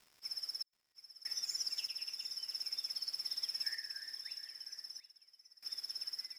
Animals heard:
African Bare-eyed Thrush, Slate-colored Boubou